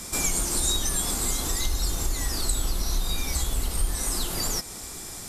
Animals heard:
Yellow-backed Oriole